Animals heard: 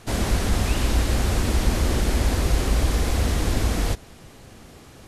Great Crested Flycatcher